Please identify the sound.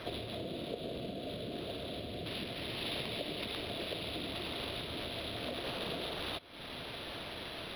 This recording was done in January 2009 at the brilliant beach of Skallingen, at the Esperance Bugt near Esbjerg / Denmark, which has been formed through the ocean´s depositings of sand within the last 300 - 400 years.
I used my OKM microphones with the A3 adapter and an iriver ihp-120 recorder.
I took a picture of the beach, which you can see here:
sea, ocean, beach